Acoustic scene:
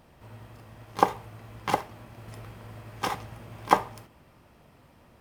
kitchen